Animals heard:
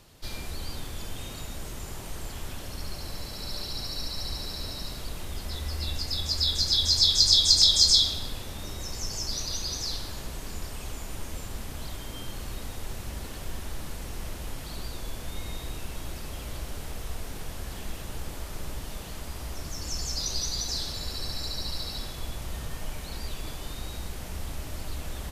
Blackburnian Warbler, Chestnut-sided Warbler, Eastern Wood pewee, Ovenbird, Pine Warbler, Red-eyed Vireo